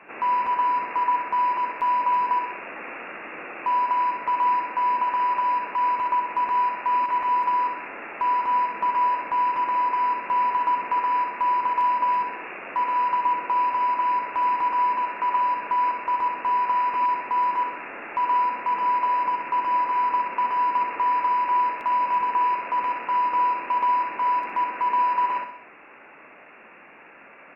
Morsecode - MAYDAY Boat Sinking - 988 Hz Tone - With Static
Emulated Morsecode radio transmission. Coded message reads as follows: "mayday mayday our boat is taking on water we are sinking mayday mayday location approximately 18 miles wsw of pt conception mayday mayday."
beacon, code, distress, mayday, morse, morsecode, radio, radio-transmission, sinking-boat, static